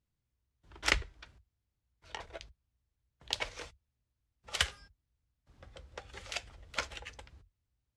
Polaroid Foley
3 shots and some foley here - i plugged a cassette in, took out and made some random sounds. Enjoy.
camera, shutter, photography, polaroid